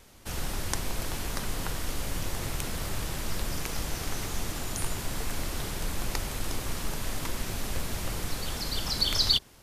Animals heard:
Blackburnian Warbler, Golden-crowned Kinglet, Ovenbird